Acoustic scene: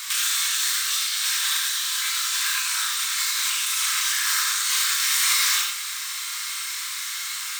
restroom